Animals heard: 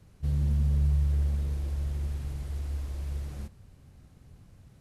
Red-eyed Vireo